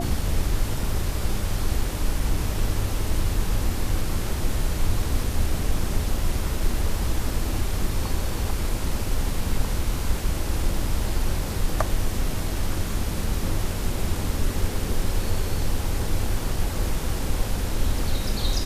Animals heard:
Black-throated Green Warbler, Ovenbird